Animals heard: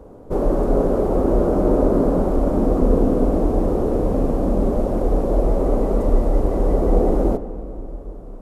White-breasted Nuthatch